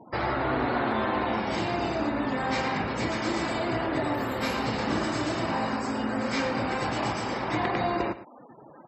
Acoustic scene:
cafe